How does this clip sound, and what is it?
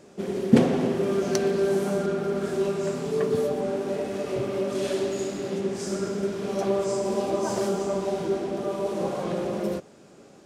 21 08 08-19 00-Coro monjes montserrat
A very nice present to all the visitors of the Moreneta’s Monatery: a choir of fifteen monks singing with a little church organ. Their voices, very good synchronized, solemn, filled sound, and we can’t distinguish the real ones, from the reverberated ones. From time to time, some tourists move around making noises: clothes brushing, some voices, babies crying, coughs, some camera flashing, hits at the stairs, some door opening… But at the end, and above all this kind of noises, the solemn sing of the monks wins the battle and all we hear is that king of lullaby that wrap us up and fills the soundscape.
barcelona, monks, montserrat, singing, spain